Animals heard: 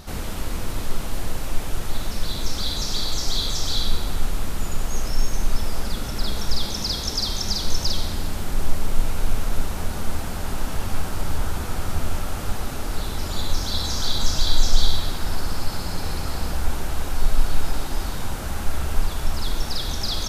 Brown Creeper, Ovenbird, Pine Warbler